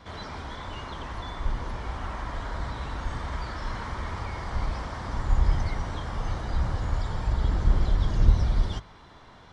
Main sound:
bird chirp